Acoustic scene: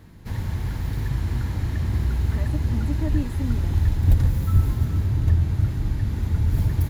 car